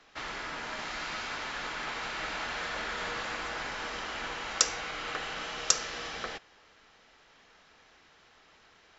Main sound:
valve